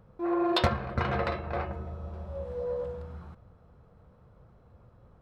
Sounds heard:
squeak, thump and thud